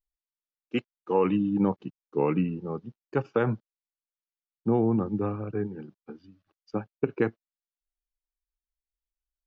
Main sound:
sigh